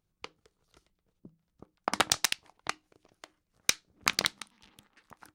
Crushing Pop Bottle
Crushing a plastic soda bottle.
plastic, crush, soda, trash, junk, garbage, pop, bottle